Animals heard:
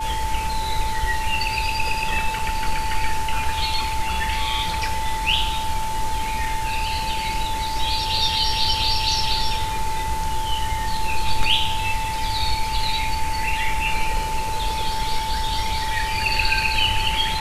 Apapane, Hawaii Amakihi, Iiwi